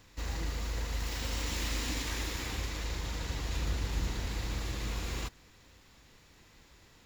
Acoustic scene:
street